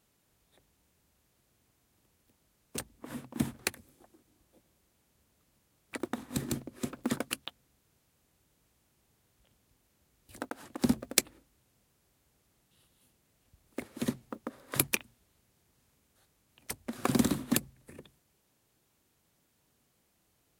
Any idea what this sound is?
CAR-GEARSTICK, Volkswagen Golf GLE 1.8 Automatic, changing gears with gearstick, different changes, engine off-0001
Part of Cars & other vehicles -pack, which includes sounds of common cars. Sounds of this pack are just recordings with no further processing. Recorded in 2014, mostly with H4n & Oktava MK012.
Volkswagen, car, stick-shift, vehicle, automatic, gearstick